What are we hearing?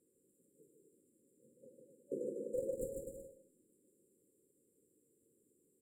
FX - caida tabla de madera
fall, wood